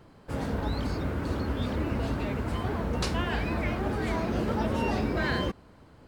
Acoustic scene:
residential area